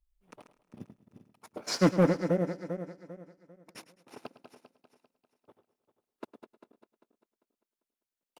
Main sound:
laughter